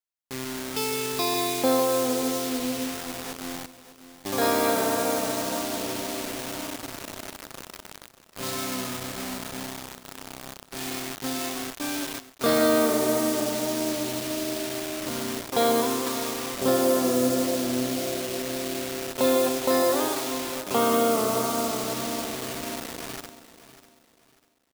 Floyd Filtertron CG stuff
playing around with the C and G chords on a nice clean, heavy reverb and delay setting. Moody and relaxing